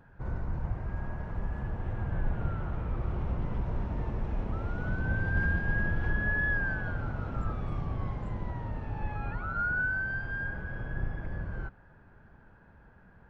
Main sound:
siren